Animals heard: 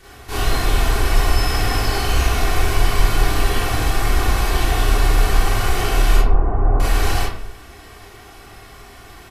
Black-throated Blue Warbler, Black-throated Green Warbler, Red-eyed Vireo